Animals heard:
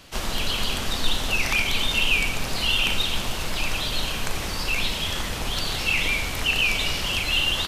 American Robin, Red-eyed Vireo